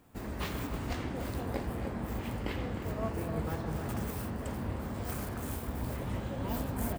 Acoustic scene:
residential area